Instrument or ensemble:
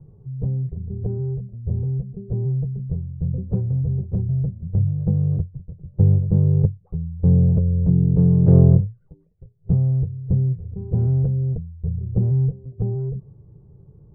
acoustic guitar